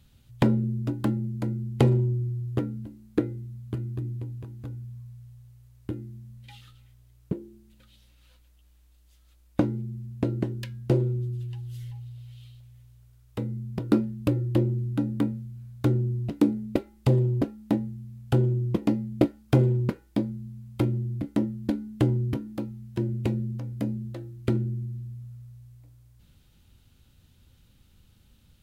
I am recording this drum's resonance mainly for an ebay post....not sure if i can embed on ebay.
I like the drum but I have too many drums.
1 drum appears to be a lone tabla drum longing for a partner and a drummer who knows how to play it the :"right way"... here I appear to be falling into mostly simplistic rhythms that are intermittant....peace....
drum, inexperienced, random, resonance, tabla, vibration